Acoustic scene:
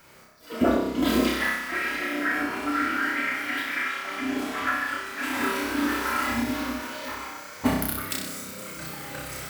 restroom